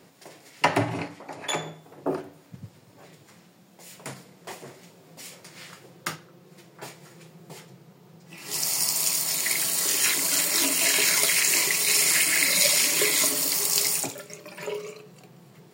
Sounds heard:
door open close, footsteps, light switch, running water